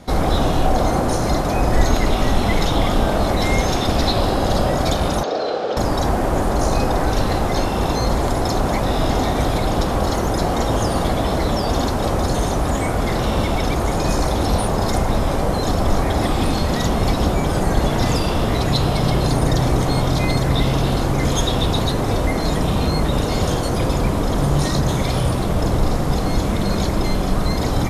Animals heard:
American Robin, unidentified bird